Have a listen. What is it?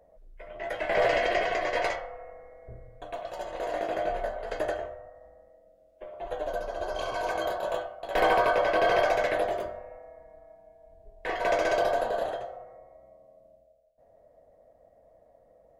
radiator run
Running a car key along a large radiator. Recorded with a contact mic taped to the radiator going into a camcorder.
clang, contact, hit, metallic, percussion, radiator, ring